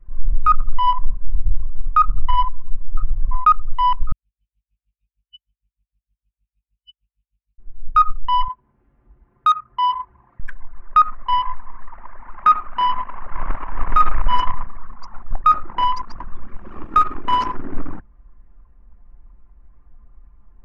pedestrian crossing signal in miyoshi city, tokushima, japan